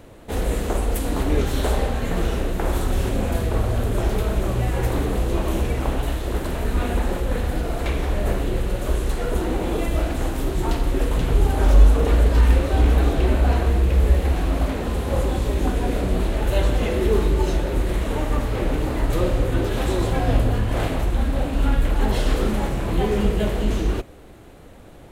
minsk unterfhrung
Standing in a pedestrian underpass. people rushing by.
russia, city, reverb, people, daily-life, field-recording